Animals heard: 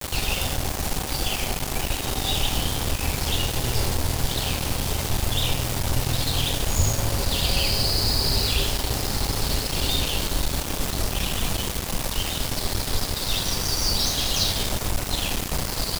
Brown Creeper, Chestnut-sided Warbler, Ovenbird, Pine Warbler, Red-eyed Vireo